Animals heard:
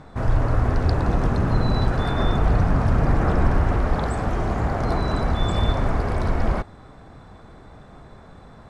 Black-capped Chickadee